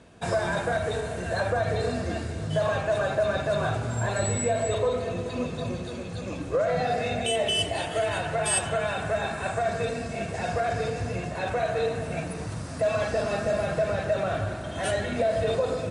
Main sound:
bus